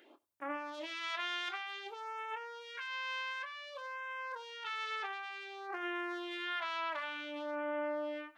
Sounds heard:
trumpet, brass instrument, musical instrument, music